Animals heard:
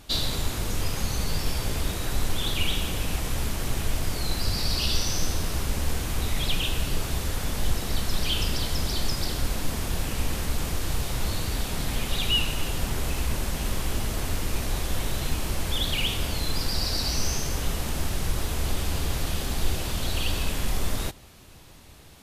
Black-throated Blue Warbler, Brown Creeper, Eastern Wood pewee, Ovenbird, Red-eyed Vireo